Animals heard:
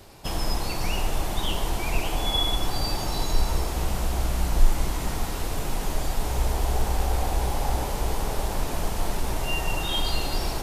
Black-throated Green Warbler, Hermit Thrush, Scarlet Tanager